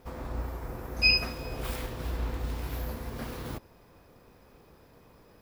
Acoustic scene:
elevator